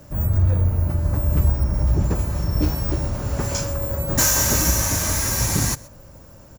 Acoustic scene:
bus